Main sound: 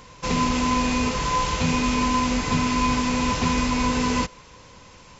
slide rail